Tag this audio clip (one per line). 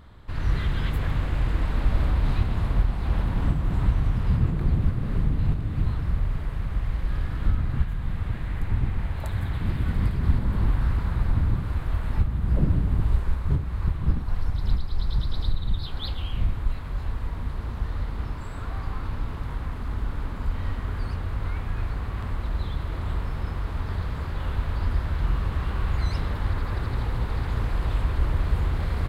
city
soundscape
background-sound
ambiance
general-noise